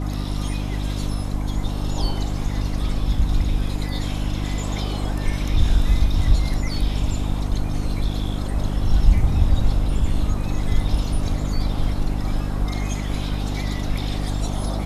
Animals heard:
unidentified bird